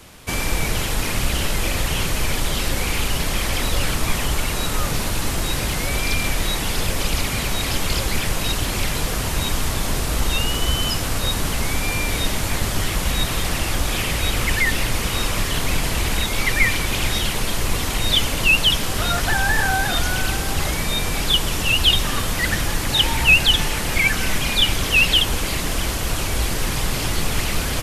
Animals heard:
Blue-naped Mousebird, Pygmy Batis